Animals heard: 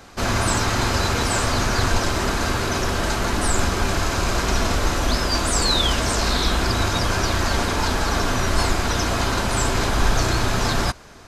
Rufous-collared Sparrow, unidentified bird